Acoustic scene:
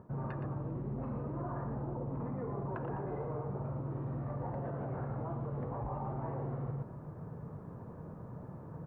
restaurant